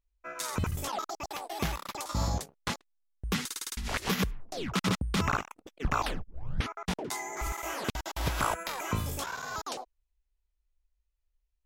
weird sounds with my voice.